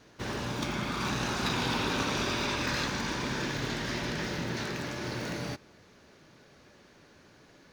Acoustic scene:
residential area